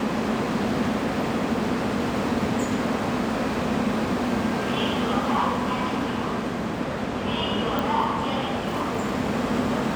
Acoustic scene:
subway station